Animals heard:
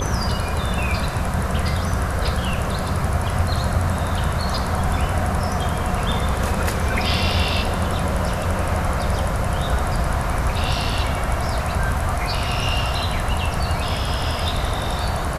American Robin, Gray Catbird, Red-winged Blackbird